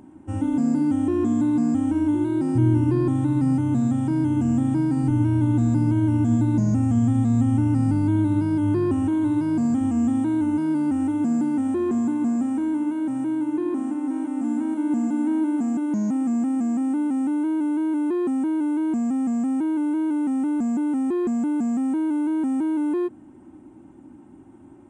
8bit mix
A short mix of original 8-bit and my voice for bass, this could be used in another mix or to be used as Inspirational music or credits.